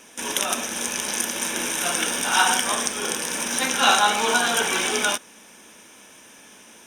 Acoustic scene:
restaurant